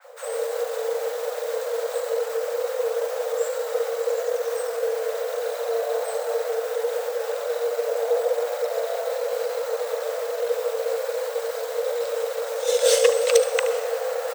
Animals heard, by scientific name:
Nemobius sylvestris